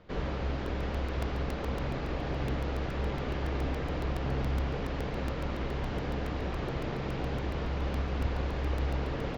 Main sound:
fan